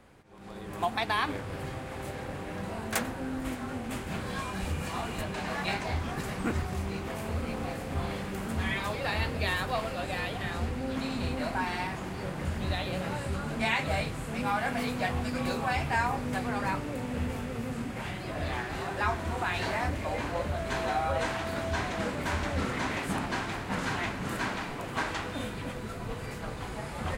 SEA 11 Vietnam, Ho Chi Minh City, Street atmo at Street restaurant (binaural)
Street ambience in a street restaurant in Ho Chi Minh City / Vietnam,
Vietnamese voices, music from loudspeakers, traffic, construction site in the background,
Date / Time: 2017, Jan. 08 / 20h16m